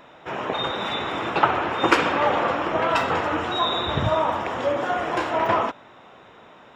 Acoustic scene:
subway station